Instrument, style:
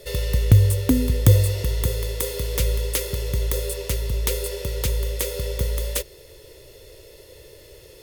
drum kit, latin